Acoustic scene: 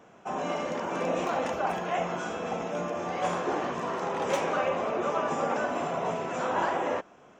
cafe